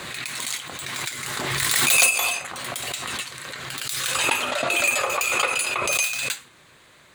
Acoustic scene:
kitchen